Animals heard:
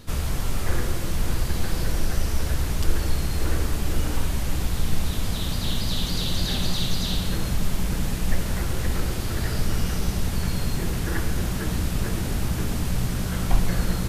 Northern Parula, Ovenbird, Red-winged Blackbird